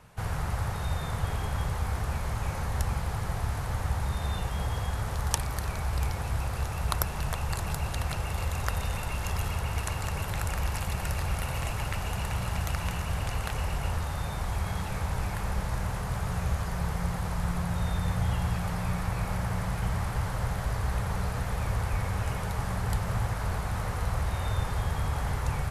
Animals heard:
Baltimore Oriole, Black-capped Chickadee, Northern Flicker, Tufted Titmouse